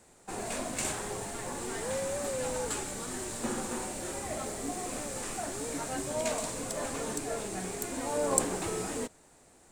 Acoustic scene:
restaurant